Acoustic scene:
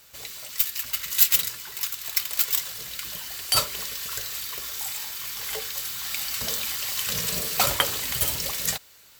kitchen